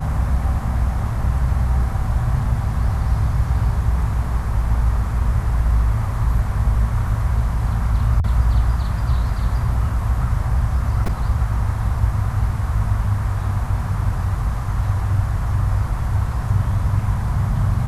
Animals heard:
Ovenbird